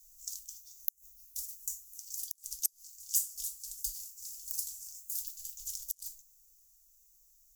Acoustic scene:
restroom